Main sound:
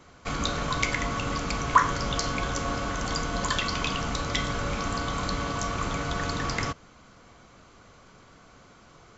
pump